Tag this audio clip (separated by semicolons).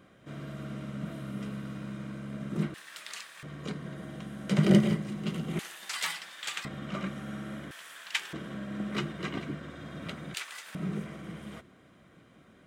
excavator; work